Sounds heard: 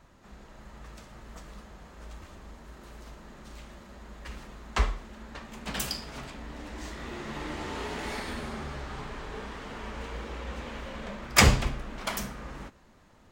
door open close, footsteps